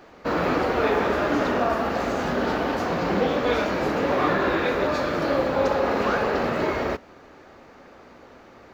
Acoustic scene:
crowded indoor